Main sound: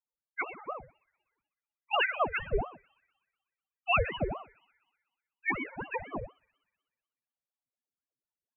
cough